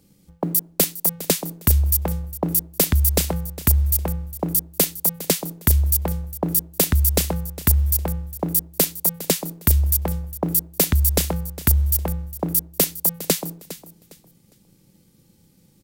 weird electronic sounding Drum loop created by me, Number at end indicates tempo
beat, drum, drumloop, electronic, idm, loop, percussion